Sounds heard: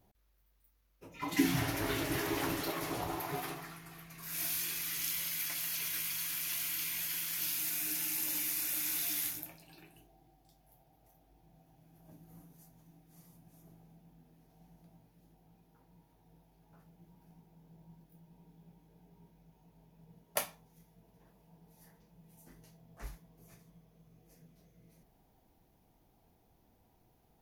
footsteps, light switch, running water, toilet flushing